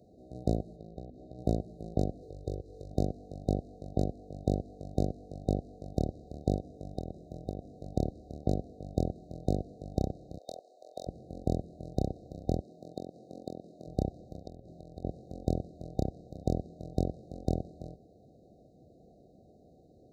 This is the main-bassline that you need, if you wanna create or mix the electro-track "Happy Siren". This bassline fits to the next two Synths!!!
120, bassline, bpm, delay, electro, electro-house, house, minimal, synth